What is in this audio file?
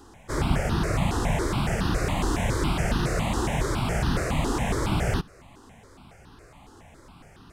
Arcelor warmwalserij
This recording is a mix of a mono recording, done with a Sanken CS3e on a Roland R-26, and a stereo recoring, with pair of DPA 4060 on a Sound Devices 702, of the same scenery, yet from a different listening point. The mono and stereo file were then put together in reaper.
The recording was done in the hot strip mill of Arcelor Mittal on the 6th of march 2015.